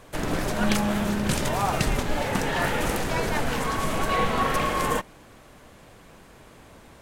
crowd ext footsteps boots wet gritty sidewalk winter
crowd, gritty, wet